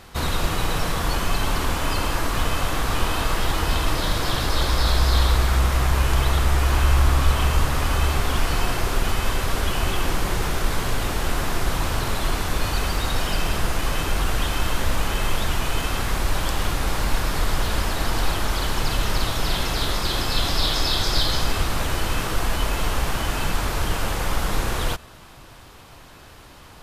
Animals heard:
Ovenbird, Red-breasted Nuthatch, Red-eyed Vireo, Winter Wren